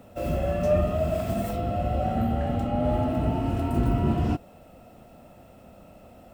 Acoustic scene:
subway